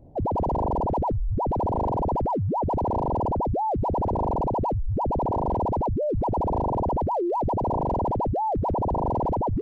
05 Faux Scratch
Burbling noise loop that sounds a bit like a turntablist scratching.
audio-art, fm-synthesis, itp-2007, noise